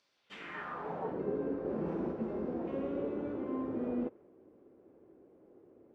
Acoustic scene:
cafe